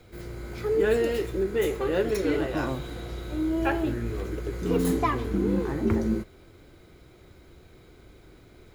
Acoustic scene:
restaurant